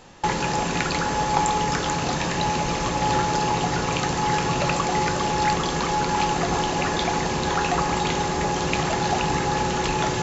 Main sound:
pump